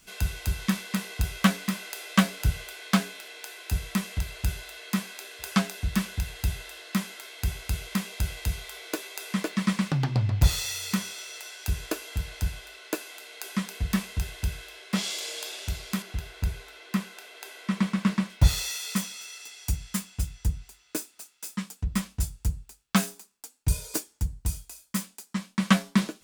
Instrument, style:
drum kit, rock